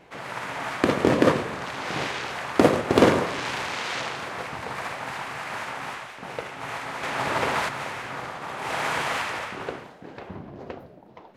NYE Boom Firecrackers
explosion, firecrackers, fireworks, new, new-years-eve